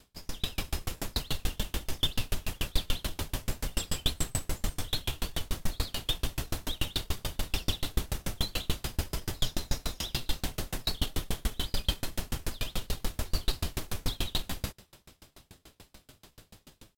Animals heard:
Black-throated Green Warbler, Blackburnian Warbler, Indigo Bunting, Red-eyed Vireo